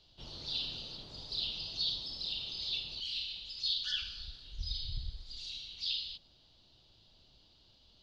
02.Sparrows-in-a-Barn
Recording of sparrows in and outside the barn. Seagulls, crows and pheasant in a background. Sound fades to the inside of the barn in the middle of the track and then fades out again to the a outside.
barn, birds, birdsong, field, field-recording, sparrow